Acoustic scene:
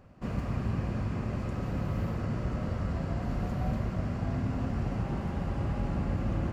subway